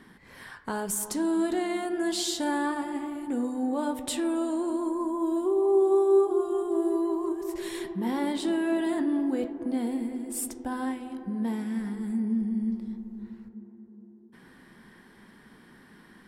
woman singing "I've stood in the shadow of truth"
Woman singing "I've stood in the shadow of truth, measured and witnessed by man".
Recorded using Ardour with the UA4FX interface and the the t.bone sct 2000 mic.
You are welcome to use them in any project (music, video, art, etc.).
Original file where clip was used:
female-vocal, woman-singing, science, singing